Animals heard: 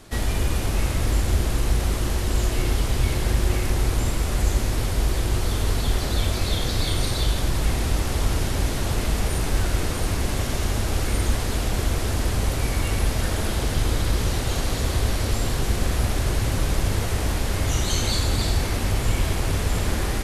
American Robin, Ovenbird, Wood Thrush